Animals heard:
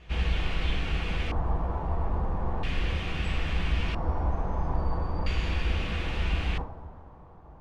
Black-throated Green Warbler